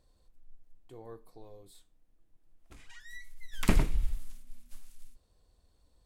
door being shut